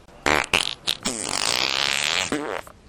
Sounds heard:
fart